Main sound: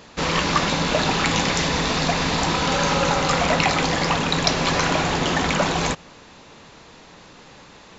pump